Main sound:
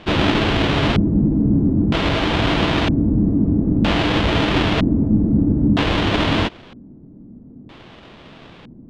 fan